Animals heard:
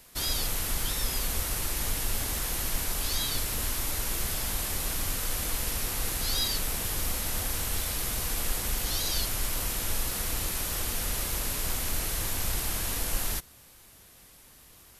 Hawaii Amakihi